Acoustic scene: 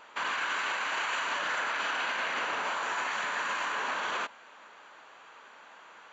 street